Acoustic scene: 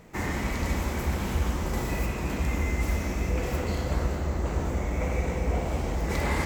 subway station